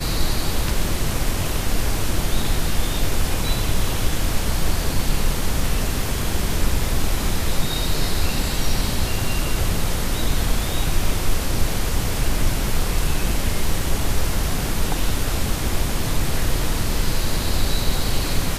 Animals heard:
Brown Creeper, Eastern Wood pewee, Pine Warbler